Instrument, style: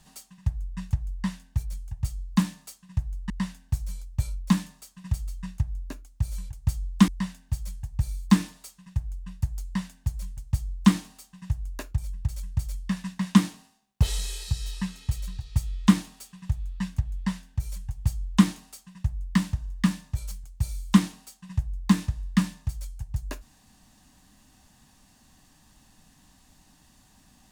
drum kit, funk